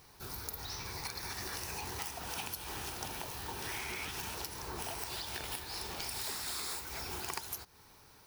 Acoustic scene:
park